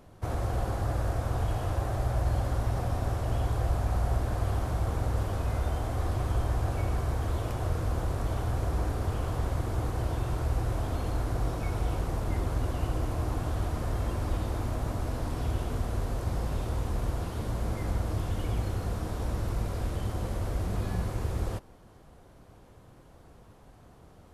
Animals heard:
Gray Catbird, unidentified bird